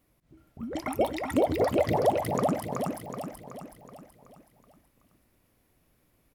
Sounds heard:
water, liquid